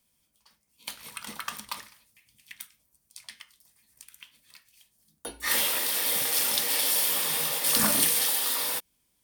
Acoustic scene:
restroom